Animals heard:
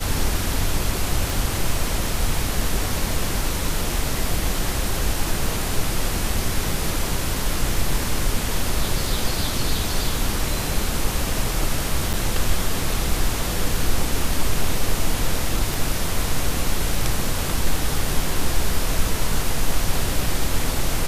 Black-throated Green Warbler, Ovenbird